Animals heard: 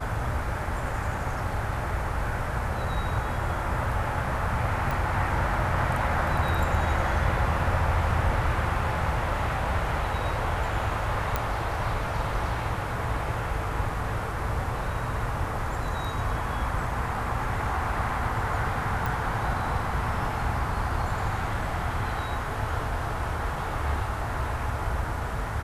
Black-capped Chickadee